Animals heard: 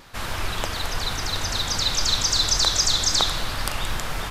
Ovenbird, Red-eyed Vireo